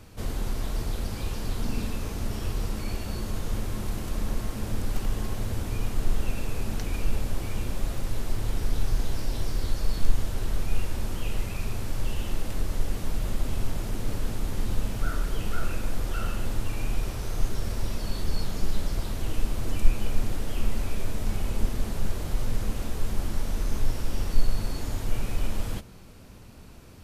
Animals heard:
American Crow, American Robin, Black-throated Green Warbler, Ovenbird